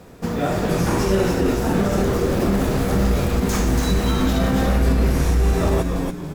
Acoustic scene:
cafe